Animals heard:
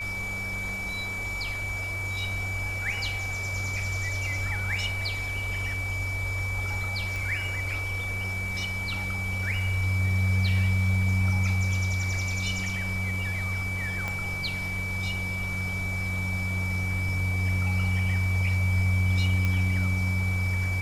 Slate-colored Boubou, Variable Sunbird